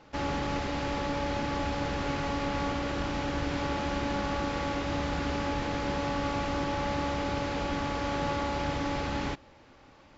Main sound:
fan